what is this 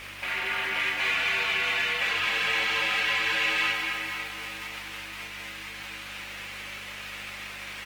Jingle Win 01
An synthesized winning sound to be used in sci-fi games. Useful for when finishing levels, big power ups and completing achievements.
achivement, celebrate, complete, futuristic, game, gamedev, gamedeveloping, games, gaming, high-tech, indiedev, indiegamedev, jingle, science-fiction, sci-fi, sfx, video-game, videogames, win